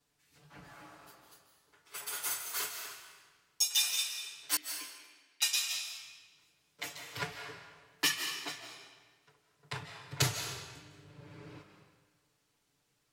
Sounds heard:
cutlery dishes, microwave, wardrobe drawer open close